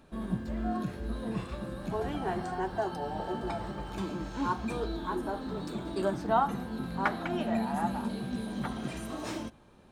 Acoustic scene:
restaurant